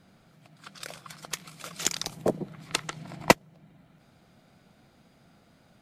6 recordings of a small plastic first aid kit being opened and examined. Recorded with a 5th-gen iPod touch. Edited with Audacity.
case, first-aid, first, aid, kit, foley, plastic, first-aid-kit, health